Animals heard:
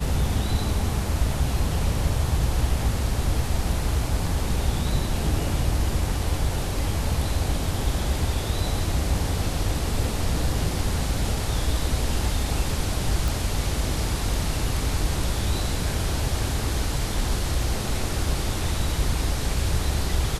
Eastern Wood-Pewee, Song Sparrow